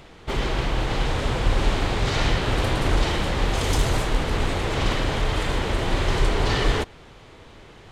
A storm passes over the city on this winter night. Wind gusts in the building enclosure. Recorded with a Pearl MSH 10 microphone via SD 302 field mixer to Nagra Ares-PII+ recorder. Middle and side recording matrixed to AB stereo at the mixer stage. Some EQ and limiting applied.
weather, field-recording, city, outdoor, storm, wind